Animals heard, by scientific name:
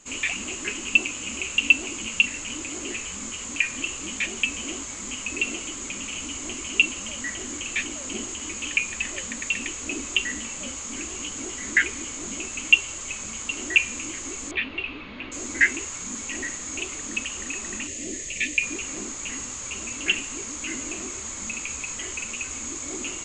Boana bischoffi, Leptodactylus latrans, Physalaemus cuvieri, Sphaenorhynchus surdus